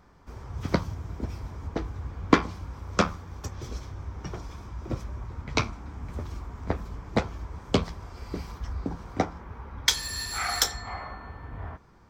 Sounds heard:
bell ringing, footsteps